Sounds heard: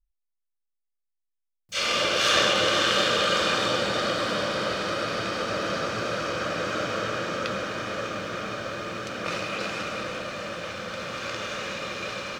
hiss